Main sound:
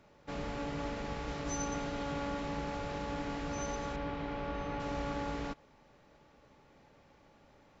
fan